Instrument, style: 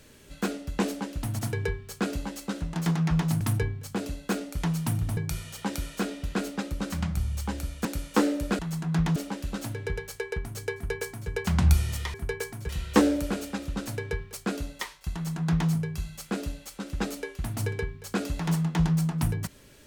drum kit, latin